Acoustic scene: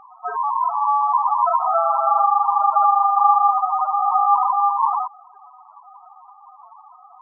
bus